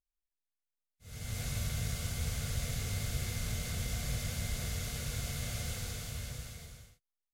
Crack in spaceship
CZ, Czech, Panska